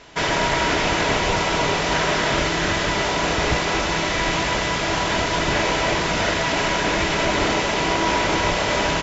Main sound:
fan